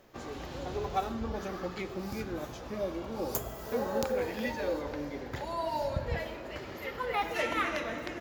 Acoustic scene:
crowded indoor